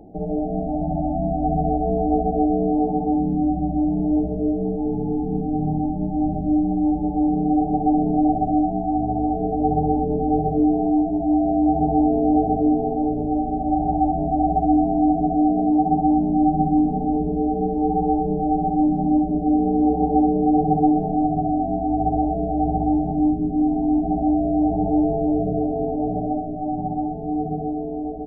This sample is part of the "SineDrones" sample pack. 2 minutes of pure ambient sine wave. This could be some tribal loop mangled through a tower of effect gear.